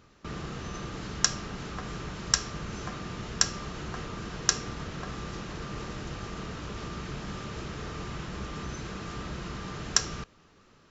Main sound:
valve